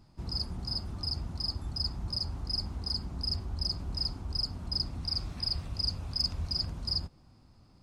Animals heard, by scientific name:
Gryllus pennsylvanicus